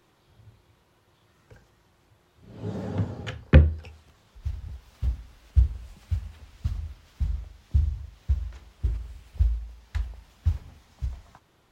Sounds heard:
footsteps, wardrobe drawer open close